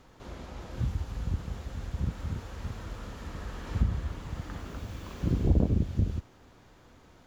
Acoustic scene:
street